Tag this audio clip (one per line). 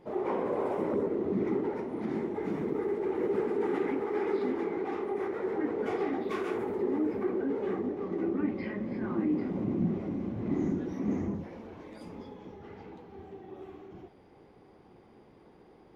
London
metro
station
train
transport
tube
underground